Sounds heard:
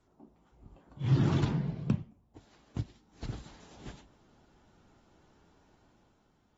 wardrobe drawer open close